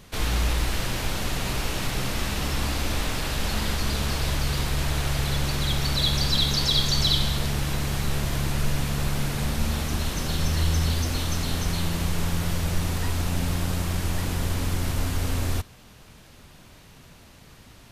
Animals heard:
Black-throated Green Warbler, Ovenbird